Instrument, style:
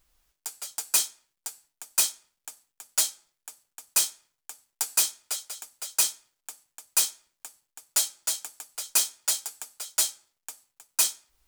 drum kit, jazz